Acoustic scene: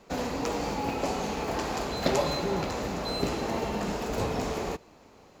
subway station